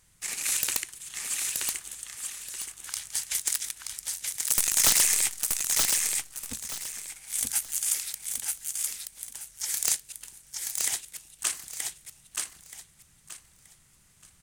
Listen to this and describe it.
Peling Onions
Primo, vegetables, LM49990, chef, EM172